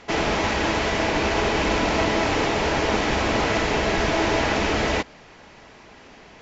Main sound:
fan